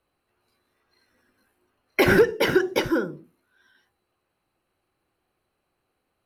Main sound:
cough